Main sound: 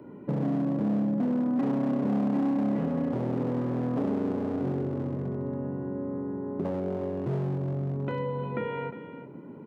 piano